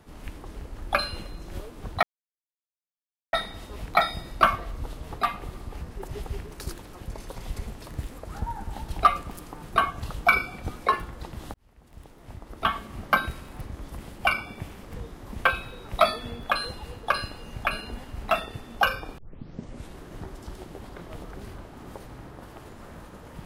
Phantom Railings walking alone
Sound from the public intervention "Phantom Railings" (2012) in Malet Street Gardens, Bloomsbury, London. Walking along a wall with sensors that trigger metallic sounds, which vary according to pedestrian's speed and proximity. The interactive sound sculpture wants to make evidence of the absence of railings, which were removed from this park during the WWII. Recorded with a Zoom H1 Handy Recorder.
gardens, parks, footsteps, railings, iron, pedestrians, public-installation, steps, walk, metallic, walking, sound-art